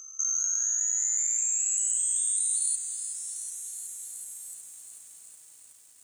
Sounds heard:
wind chime, percussion, chime, bell, musical instrument, music